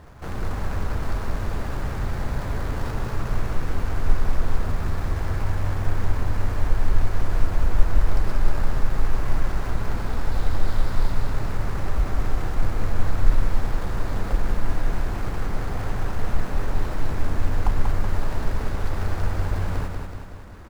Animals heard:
Ovenbird